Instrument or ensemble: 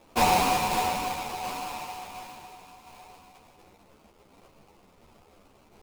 psaltery